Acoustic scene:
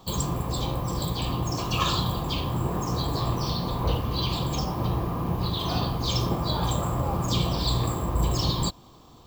residential area